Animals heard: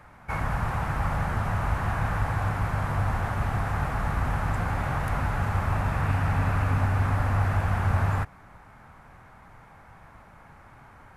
Tufted Titmouse